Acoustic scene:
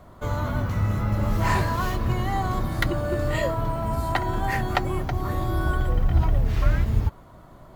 car